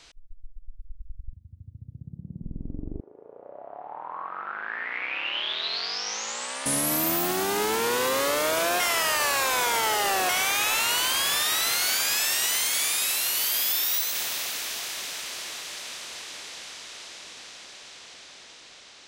Riser Pitched 04b
Riser made with Massive in Reaper. Eight bars long.
dance, edm, percussion, synth, techno, trance